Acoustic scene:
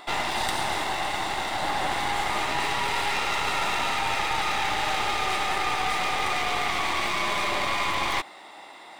subway